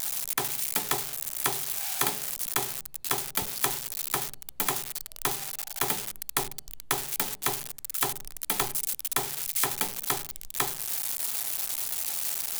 Drops on a drain pipe
This is a recording taken of a distinct almost rythmic drip on to a long resonate drain pipe. Sounded nice so I had to get it.
drainpipe, water, random